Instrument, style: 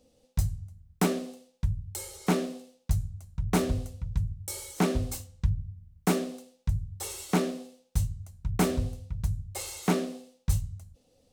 drum kit, funk